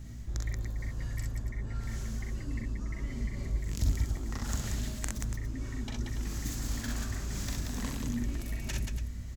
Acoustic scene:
car